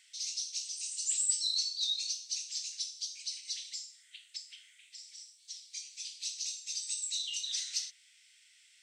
Birds In The Tree's
Bird sounds in the trees above